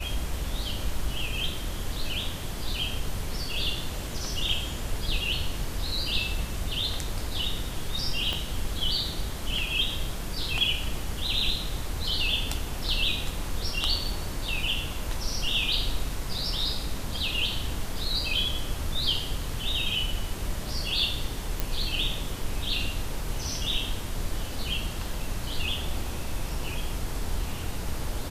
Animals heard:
Black-and-white Warbler, Red-eyed Vireo